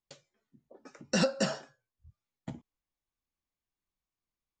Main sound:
cough